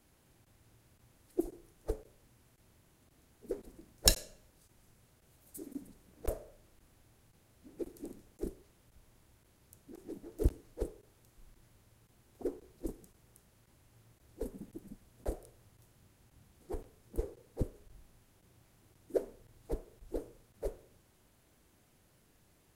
Natural air whooshes made with wooden tubes in air. Recorded in my home studio without noise cover.
air, attack, bamboo, domain, flup, movement, natural, public, punch, real, stick, swash, swhish, swish, swoosh, swosh, whoosh, wisch, wish, woosh